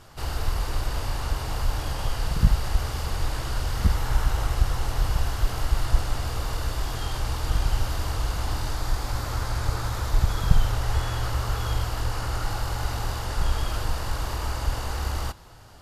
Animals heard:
Blue Jay